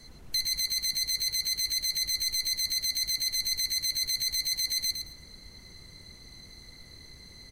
CasioLMN-Zoom-h2
compression, sample